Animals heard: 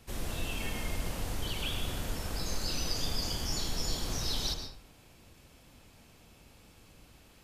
Common Yellowthroat, Indigo Bunting, Red-eyed Vireo, Wood Thrush